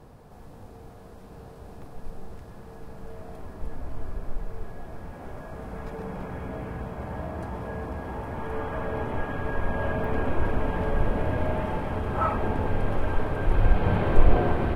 Airbus A340-500 takeoff
Airbus A340-500 taking off; engine type is likely Rolls-Royce Trent 500.